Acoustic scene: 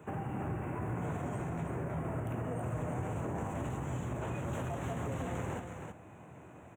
subway